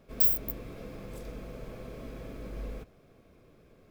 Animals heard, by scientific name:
Isophya modestior